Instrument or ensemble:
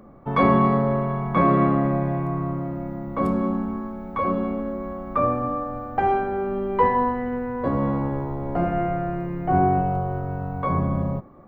solo piano